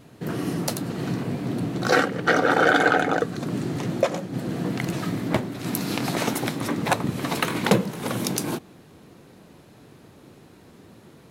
Students finishing their coffees and packing up after a long, hard study session.